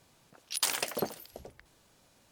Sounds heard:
shatter, glass